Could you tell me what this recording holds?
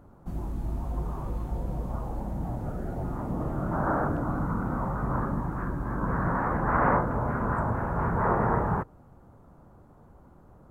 Tornado Left To Right
A stereo field-recording of an RAF Tornado flying from left to right at a considerable distance from the mics. Rode NT-4 > FEL battery pre-amp > Zoom H2 line in.
aircraft, raf, tornado, royal-air-force, jet, xy, stereo, field-recording, fighter